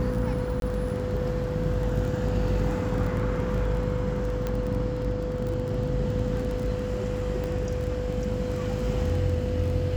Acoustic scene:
street